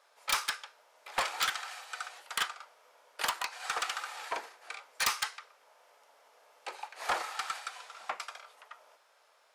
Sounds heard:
drawer open or close, domestic sounds and home sounds